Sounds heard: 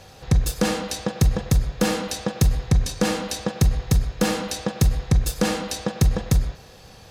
drum, drum kit, percussion, musical instrument, music